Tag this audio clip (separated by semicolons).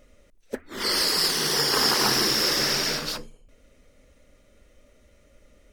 Plane; Machine